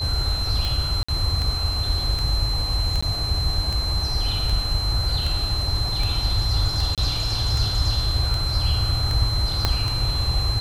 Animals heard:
Ovenbird, Red-eyed Vireo